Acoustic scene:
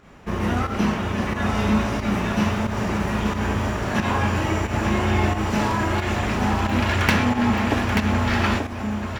cafe